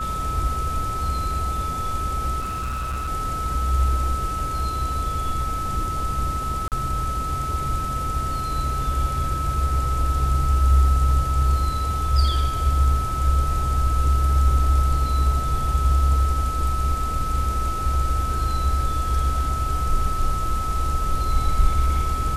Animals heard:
Black-capped Chickadee, Northern Flicker